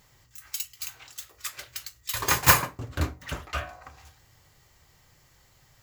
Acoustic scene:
kitchen